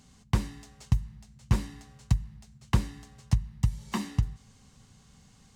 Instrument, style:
drum kit, rock